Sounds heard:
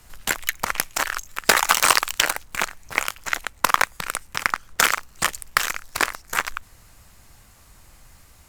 run